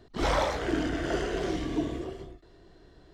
Monster roar 8
A monster roaring.
Source material recorded with either a RØDE Nt-2A or AKG D5S.